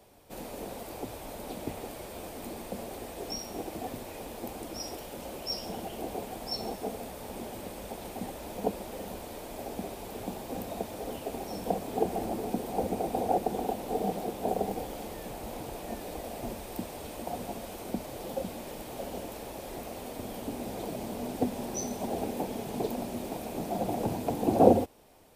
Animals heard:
Cinnamon-chested Bee-eater